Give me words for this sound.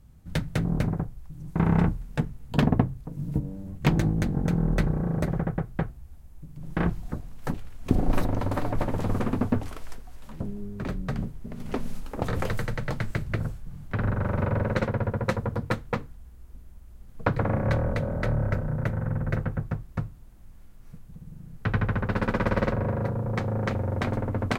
wood creaks deep long door or ship hull2
creaks, deep, door, hull, or, ship, wood